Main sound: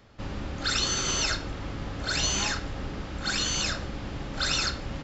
slide rail